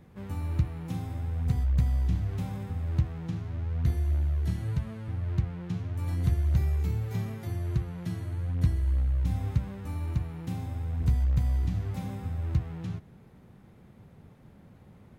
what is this
BACKGROUND MUSIC for your project
Try out this loop! has a catchy vibe to it. I hope it works for you1 I made it using a Casio ctk-6250.
credit
"Background music from Nicholas The Octopus Camarena"
Nicholas "The Octopus" Camarena
camarena, loops, listen, nicholas, loop, theme, octopus, element, free, sampling, roytal, instrument, background, instrumental, music